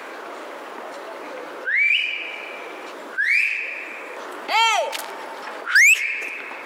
FX - Silbidos de aviso